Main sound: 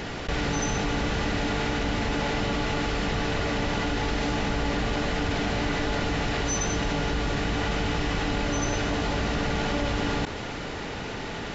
fan